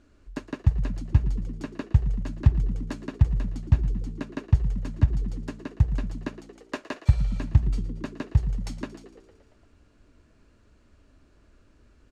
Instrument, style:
drum kit, afrobeat